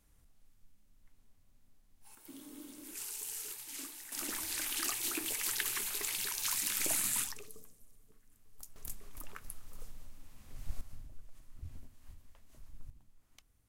Water tap ON, washing hands, OFF
Water tap being turned on, Martina washes her hands, tap is being turned off, Martina shakes hear hands to dry them.
Part of Martina's Evening Routine pack.
Recorded with TASCAM DR-05
Signed 16 bit PCM
2 channels
You're welcome.
wash, high-quality